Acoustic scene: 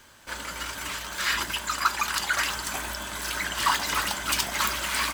kitchen